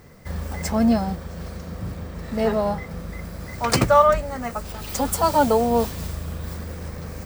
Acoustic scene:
car